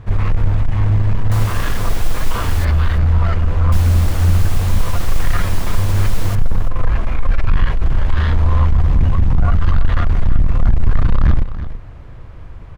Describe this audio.
river birds 2
Sounds of various birds making all kinds of noise on the river. There is some wind noise in the file, but in parts you can hear the bird calls echoing off the river. You can also hear a fast-flowing river in the background. Recorded with a Marantz PMD-620 digital audio recorder and an Audio-technica PRO-24 mic. Amplification and compression added.